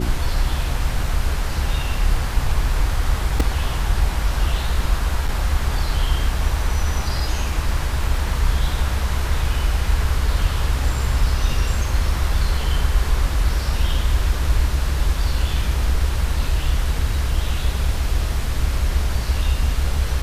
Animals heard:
Black-throated Green Warbler, Brown Creeper, Golden-crowned Kinglet, Red-eyed Vireo